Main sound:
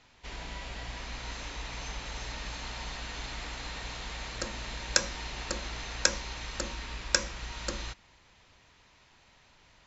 valve